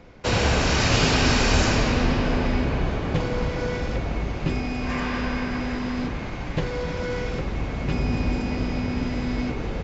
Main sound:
slide rail